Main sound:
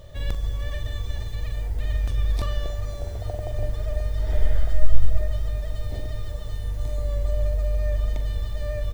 mosquito